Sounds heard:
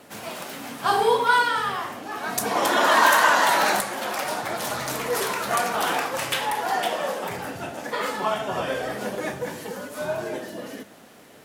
applause, crowd, human group actions